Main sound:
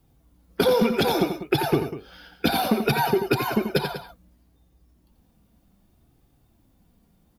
cough